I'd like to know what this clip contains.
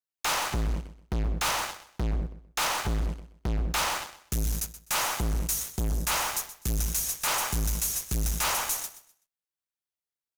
TR-808 loop
sample used in a trap music